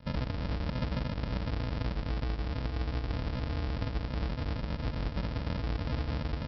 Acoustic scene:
park